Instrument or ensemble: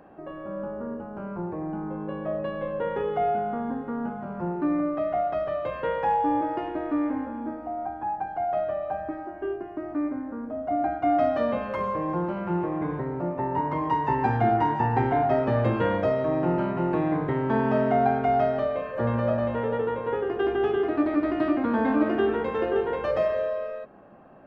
solo piano